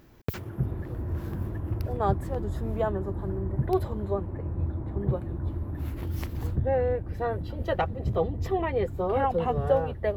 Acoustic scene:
car